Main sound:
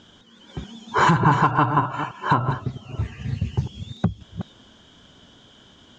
laughter